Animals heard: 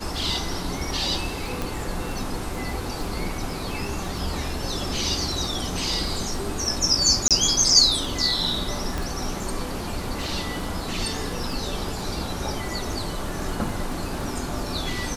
Bronze-winged Parrot, Slate-throated Redstart, Yellow-backed Oriole